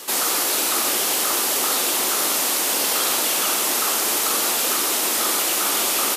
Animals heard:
Unknown Mammal